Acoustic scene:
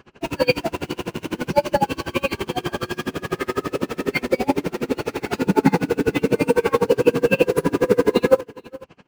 subway